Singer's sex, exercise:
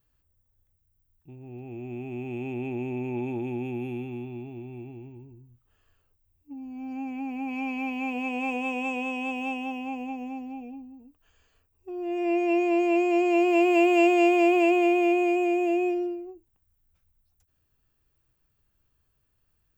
male, long tones